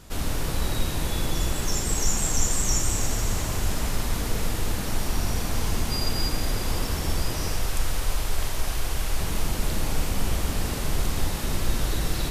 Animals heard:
Black-and-white Warbler, Black-capped Chickadee, Black-throated Green Warbler, Ovenbird